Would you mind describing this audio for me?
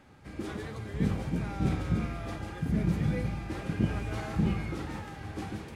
batucada cercana
trompetas
canto por el león
1..2..3.. educación! educación!